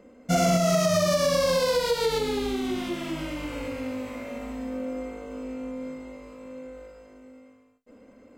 Broken Transmission Pads: C2 note, random gabbled modulated sounds using Absynth 5. Sampled into Ableton with a bit of effects, compression using PSP Compressor2 and PSP Warmer. Vocals sounds to try to make it sound like a garbled transmission or something alien. Crazy sounds is what I do.
loop, granular, samples, evolving, texture, vocal, atmosphere, artificial, space, cinematic, synth, pads, glitch, industrial, ambient, drone, horror, soundscape, pack, experimental, electronic, dark